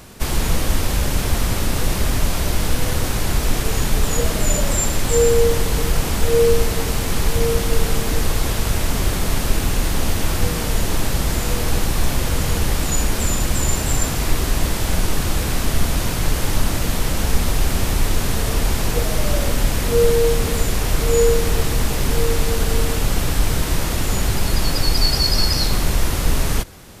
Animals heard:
Golden-crowned Kinglet, Mourning Dove, Yellow-rumped Warbler